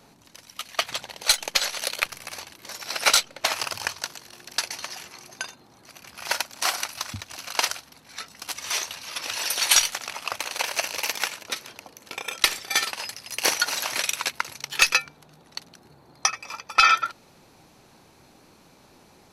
Glass Steps
A long, raw, unedited clip of footsteps on broken glass. Field recorded with no post filtering.